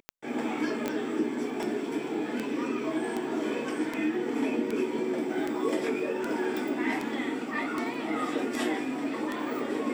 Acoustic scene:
park